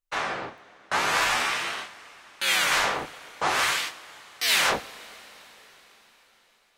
Heavily processed own voice sample that resembles some kind of increase/decrease effects or short laser energy beams.
Edited with Audacity.
Plaintext:
HTML: